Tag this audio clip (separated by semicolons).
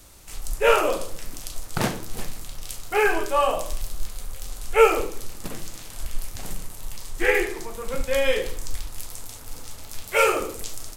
cops; formation; police; rain